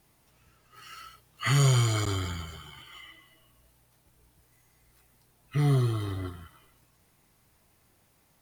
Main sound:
sigh